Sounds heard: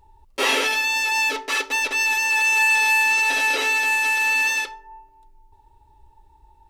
bowed string instrument, musical instrument, music